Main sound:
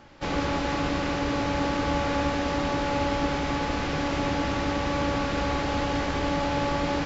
fan